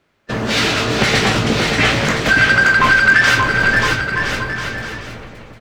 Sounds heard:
phone ringing